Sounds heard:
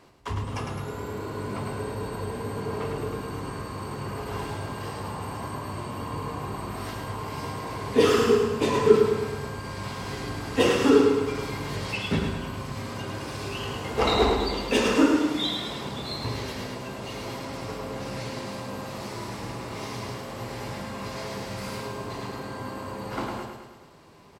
phone ringing, vacuum cleaner